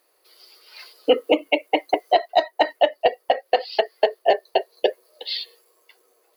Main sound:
laughter